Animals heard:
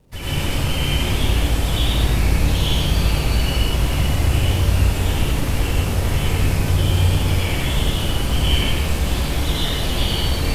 American Robin, Hermit Warbler